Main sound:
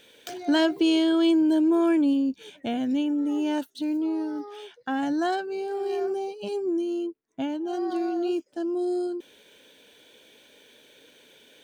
sigh